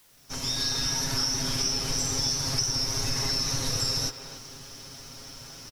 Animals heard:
Piratic Flycatcher, Thrush-like Wren, unidentified bird